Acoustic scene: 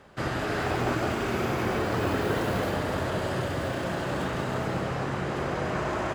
street